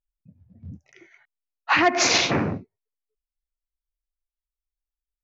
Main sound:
sneeze